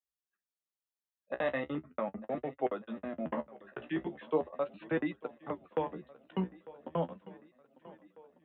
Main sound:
sneeze